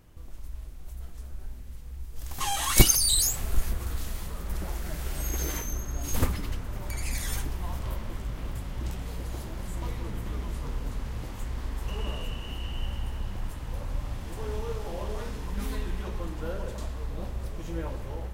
0121 Market door
People talking Korean. Door opening
20120121
korean, voice